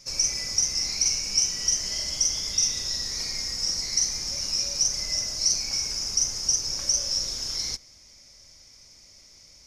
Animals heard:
Black-faced Antthrush, Dusky-capped Greenlet, Dusky-throated Antshrike, Hauxwell's Thrush, Plumbeous Pigeon